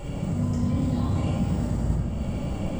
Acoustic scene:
bus